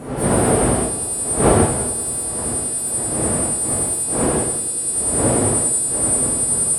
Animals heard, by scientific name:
Tettigonia viridissima